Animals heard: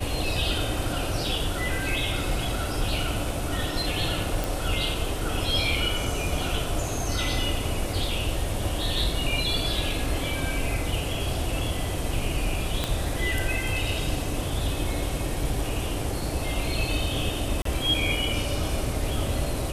Red-eyed Vireo, Wood Thrush